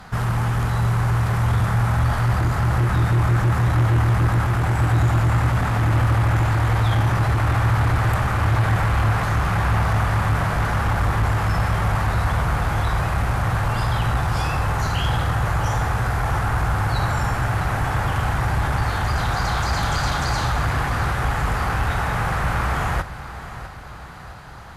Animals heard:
Gray Catbird, Ovenbird